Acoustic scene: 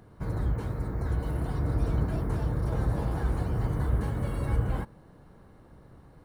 car